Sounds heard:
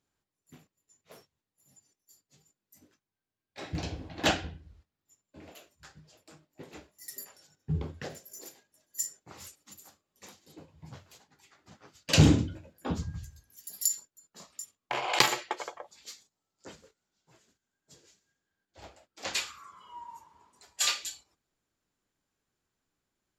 door open close, footsteps, keychain, window open close